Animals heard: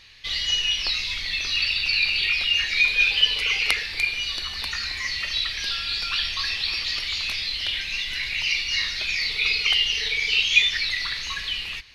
Apapane, Hawaii Amakihi, Iiwi, Red-billed Leiothrix, Warbling White-eye